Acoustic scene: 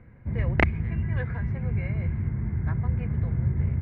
car